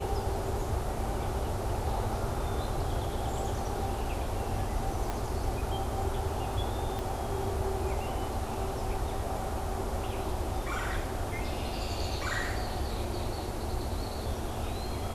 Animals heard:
Gray Catbird, Red-bellied Woodpecker, Red-winged Blackbird